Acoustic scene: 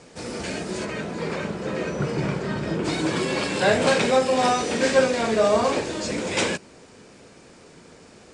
crowded indoor